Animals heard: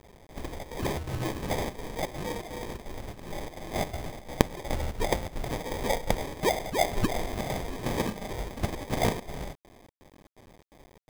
Iiwi, Omao